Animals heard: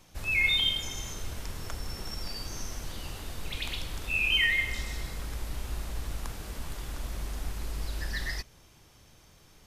Black-throated Green Warbler, Ovenbird, Wood Thrush